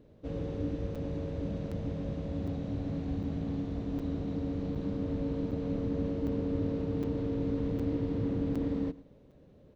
Recorded with Sony M10 from the basement of my house.